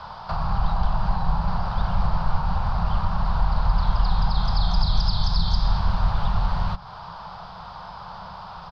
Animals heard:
Ovenbird, Red-eyed Vireo